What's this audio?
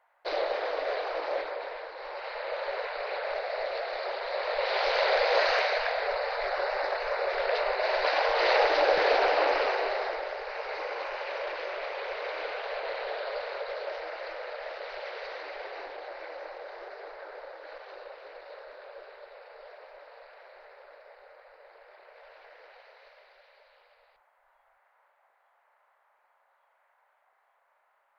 lofi beach
ocean, walking, waves, birds, florida, sand, nature, beach, water, seagulls